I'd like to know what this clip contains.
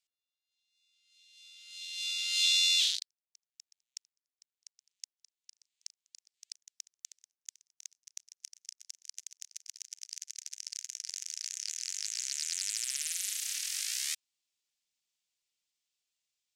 Squelch Saw
effect, bazzile, SFX, lead, squelch, modular, sound-design, synth, FX